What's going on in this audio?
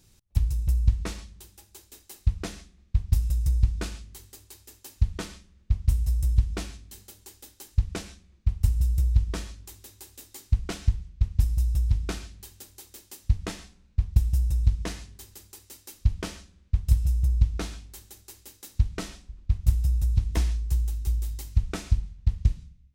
mLoops #9 174 BPM
A bunch of drum loops mixed with compression and EQ. Good for Hip-Hop.
Compressed, EQ, Electronic, Hip